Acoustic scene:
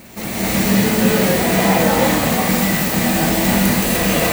restaurant